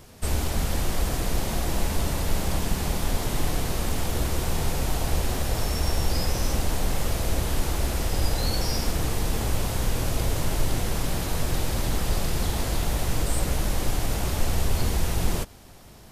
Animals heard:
Black-throated Green Warbler, Ovenbird